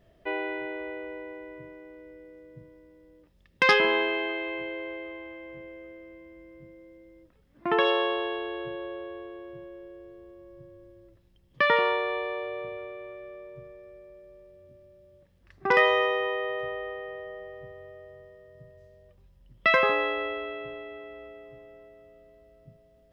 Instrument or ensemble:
electric guitar